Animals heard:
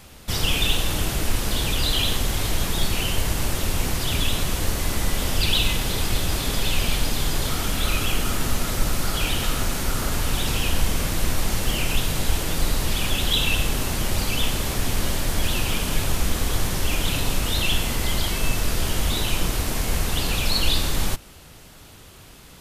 American Crow, Ovenbird, Red-eyed Vireo